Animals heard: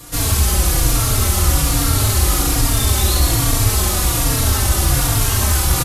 American Crow